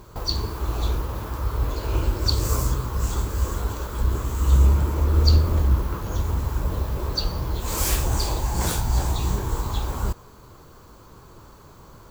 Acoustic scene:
park